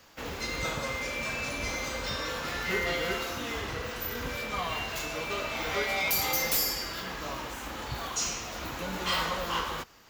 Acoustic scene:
subway station